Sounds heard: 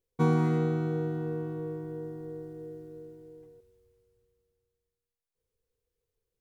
acoustic guitar, strum, guitar, plucked string instrument, musical instrument, music